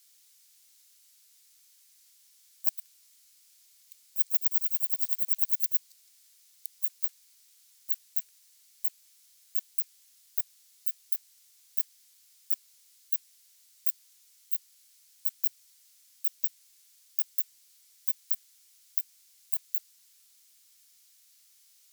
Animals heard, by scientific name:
Phaneroptera falcata